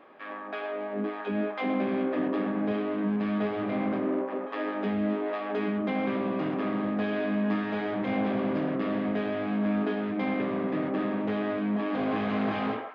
melody of mine
Recorded rhythm part. Could be used as background music, or in your composition if you want so. I'm sorry for that quality and some little noises
electric, guitar, indie